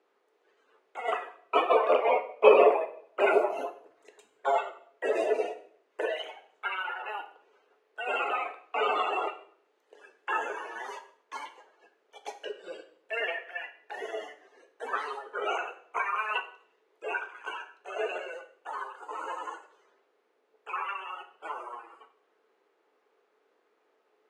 strangle pain
pain, anguish, agony, strangle, grunt, painful